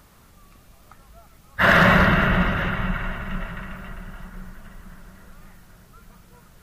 Crash Thud
A loud single crash in a quite a large room as if something heavy was droped. Slight echo.
Crash, boom, echo, hit, thud